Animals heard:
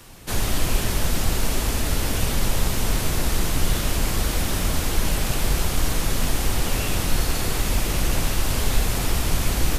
Black-throated Green Warbler